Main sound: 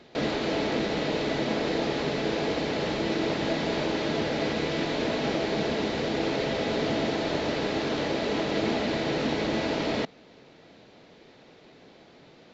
fan